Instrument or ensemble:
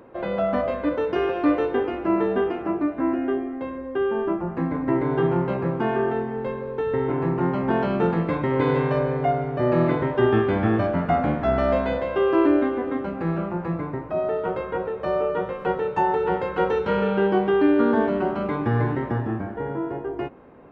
solo piano